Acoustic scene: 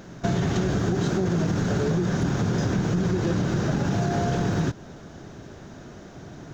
subway